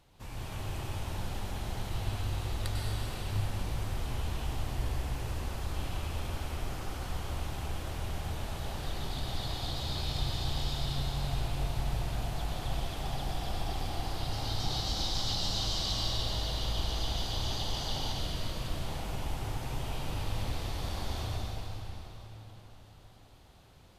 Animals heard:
Ovenbird, Red-eyed Vireo